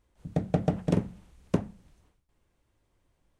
A floorboard creaking recorded with an NT5 on to mini disc